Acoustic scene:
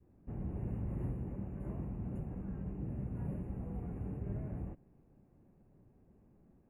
subway